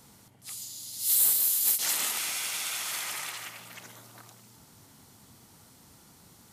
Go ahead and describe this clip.
open 24oz soda bottle outdoors long fizz explode
Shook and Opened a 24 bottle of ginger ale and recorded outside with low street noise, I shook up the bottle so it would explode and fizz all over.
fizz, gas